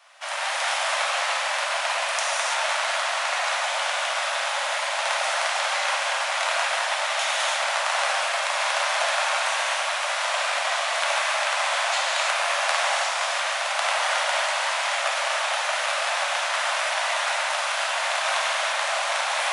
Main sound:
rain